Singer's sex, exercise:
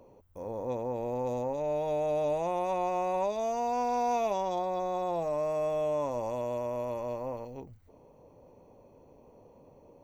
male, arpeggios